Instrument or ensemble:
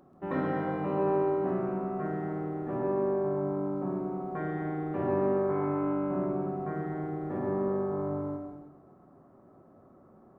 solo piano